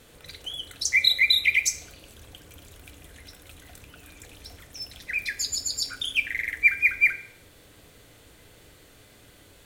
nightingale brook mix
Remix of two different recordings: Nightingale singing in a forest at springtime and the sound of a small brook in the mountains. Fine for some minutes of recreation.
relax, meditation, birdsong, ease, brood, chill, contemplate, meditate, forest, brook, nightingale, chill-out